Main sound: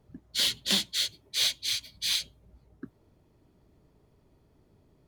sniff